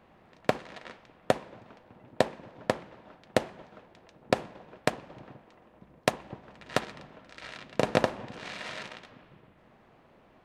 New year fireworks
background, firework, new, year